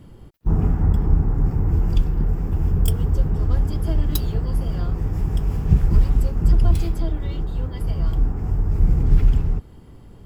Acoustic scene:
car